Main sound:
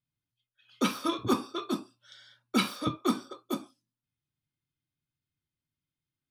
cough